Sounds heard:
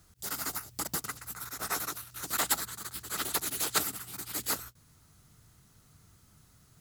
writing, domestic sounds and home sounds